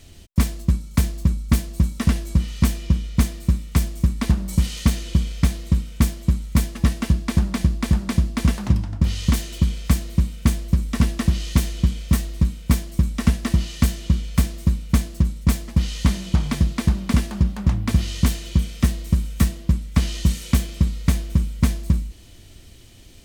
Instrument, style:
drum kit, jazz